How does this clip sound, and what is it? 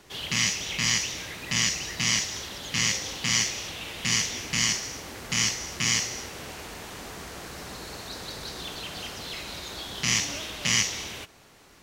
sound of ruisraakka
Corncrake, field-recording 29.06.2015 Savonlinna, Finland
Corncrake, birds, nature, field-recording